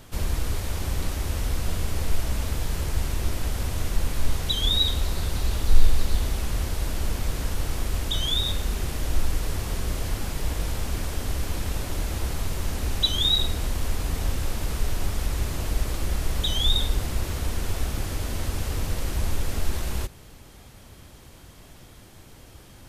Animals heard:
Ovenbird, Yellow-bellied Flycatcher